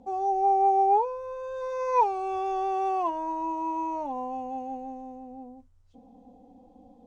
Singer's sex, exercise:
male, arpeggios